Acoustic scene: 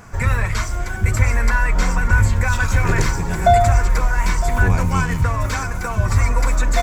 car